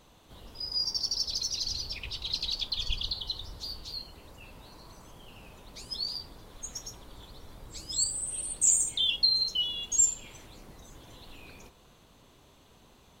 Robin, song thrush and chaffinch in background
Various birds singing and calling along a tree lined road using a Zoom H2n on the Black Isle, Highlands, Scotland